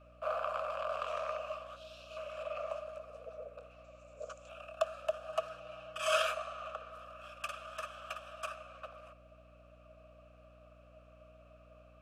skate fx
Just some random skate sounds made with different parts of the blade. some deep edges, scrapes, scratches, skids, toe picks, stamps etc...
solo skating in an empty rink
figure-skating, ice, ice-skating, winter